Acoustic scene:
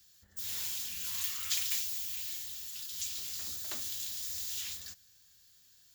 restroom